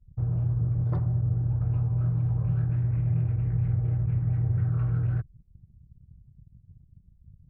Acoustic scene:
restroom